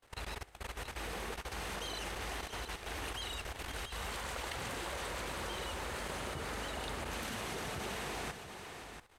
Waves and seagulls
Sea waves medium and a few cries of seagulls swirl, dull roar of the sea beyond.